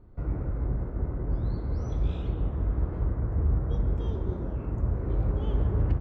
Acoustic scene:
park